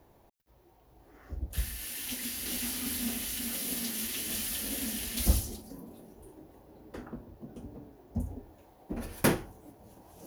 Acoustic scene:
kitchen